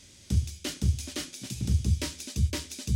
more amen amen amen with punch, and originality